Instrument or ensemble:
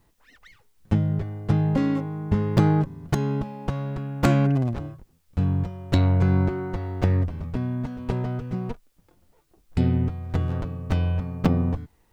acoustic guitar